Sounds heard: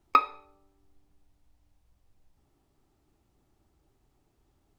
bowed string instrument, musical instrument, music